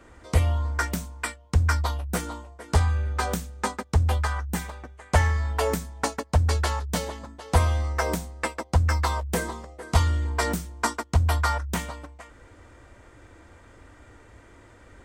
Disco Beat 100 by Music Fish.
disco, rhythm-guitar